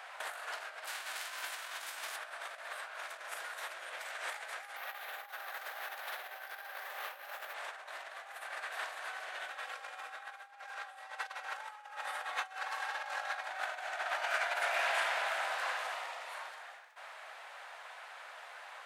Crowd Cheering - Ambience
A sound of a cheering crowd, recorded with a Zoom H5.
event, sports, hall, crowd, big, cheer, cheering, concert, people, entertainment, stadium, games, loud, audience